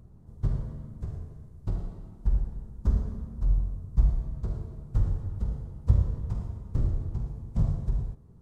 Celtic Drum
A nice Celtic hand drum, recorded using a Samson USB Studio Condenser, and altered in Mixcraft 5. Sound created on the evening of Feb. 11, 2015.